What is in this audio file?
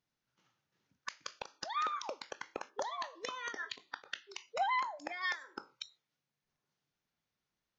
You know that awkward moment when only your Mum is clapping, I believe this perfectly captures it. Me and a friend got together and clapped and cheered into a microphone. When we listened to it back I realized how empty it sounded... And then it hit me! This is the perfect mum clap!
applause, clap, adults, cheer